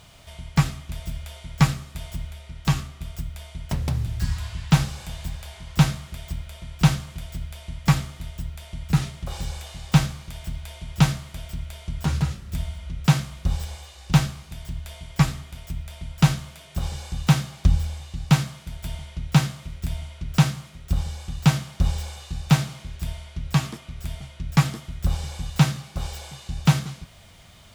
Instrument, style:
drum kit, rock